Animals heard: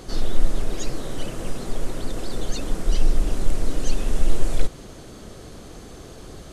Hawaii Amakihi